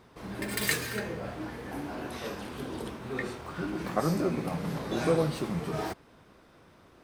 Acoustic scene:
crowded indoor